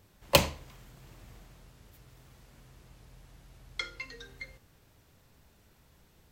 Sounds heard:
light switch, phone ringing